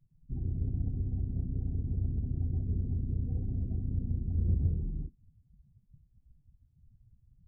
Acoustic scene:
bus